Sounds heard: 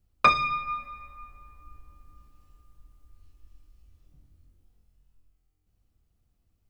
piano, keyboard (musical), musical instrument, music